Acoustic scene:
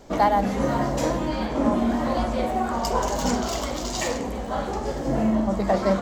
crowded indoor